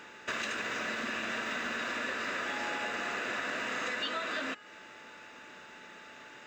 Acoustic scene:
bus